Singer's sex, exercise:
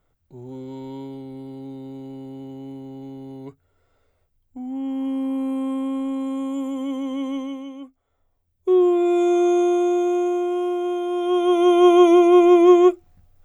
male, long tones